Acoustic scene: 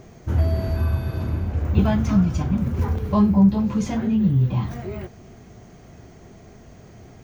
bus